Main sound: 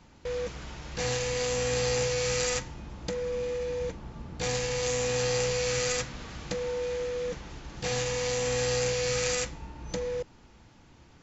slide rail